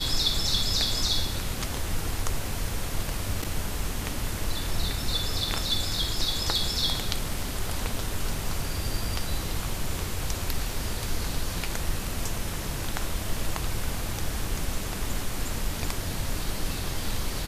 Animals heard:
Black-throated Green Warbler, Ovenbird